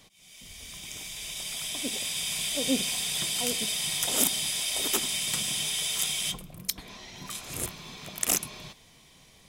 Person drk frm fount
Human drinks from water fountain.
drink, fountain